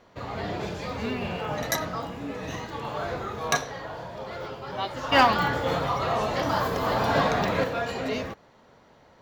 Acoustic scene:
restaurant